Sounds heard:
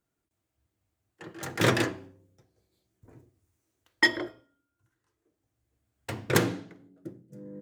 cutlery dishes, microwave